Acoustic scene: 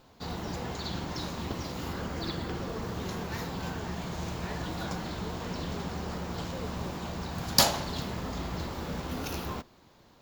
residential area